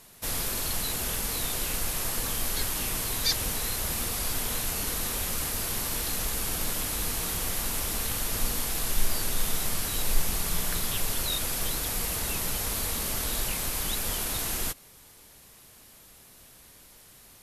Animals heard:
Eurasian Skylark, Hawaii Amakihi